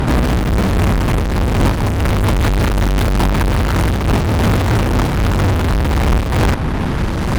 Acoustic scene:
street